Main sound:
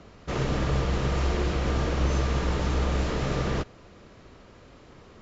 fan